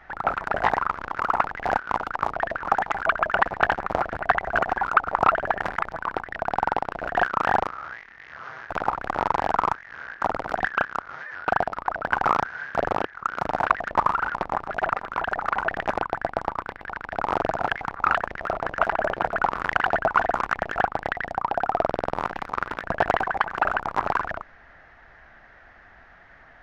LIQUID PLASTIC
sound created using a sampler and effects